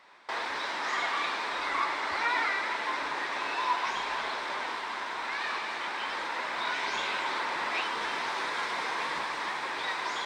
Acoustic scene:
park